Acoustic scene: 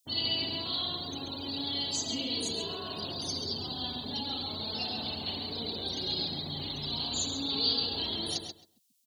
cafe